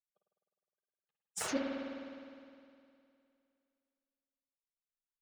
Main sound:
sneeze